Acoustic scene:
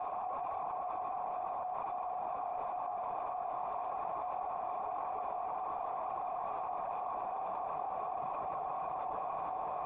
restroom